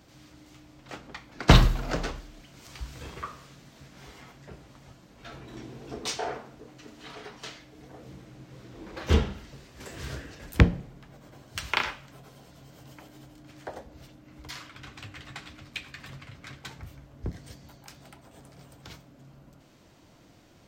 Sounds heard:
keyboard typing, wardrobe drawer open close, window open close